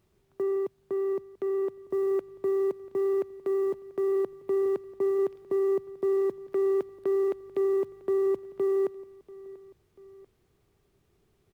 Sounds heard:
telephone, alarm